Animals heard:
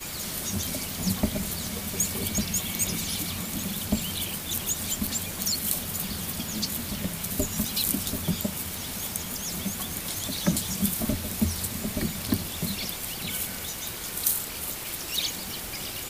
Red-billed Firefinch